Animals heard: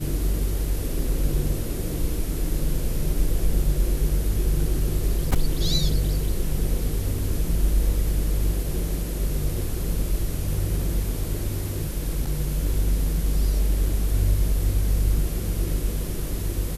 Hawaii Amakihi